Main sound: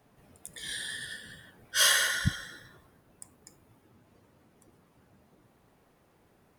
sigh